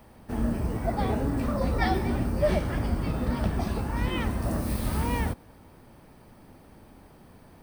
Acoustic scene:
park